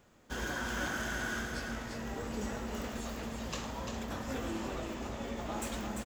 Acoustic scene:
crowded indoor